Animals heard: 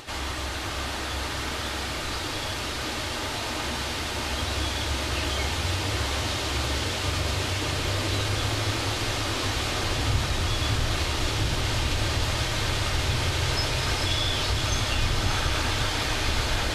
Black-capped Chickadee, Song Sparrow